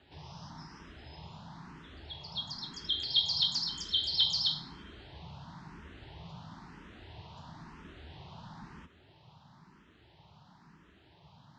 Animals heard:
Black-throated Green Warbler, Ovenbird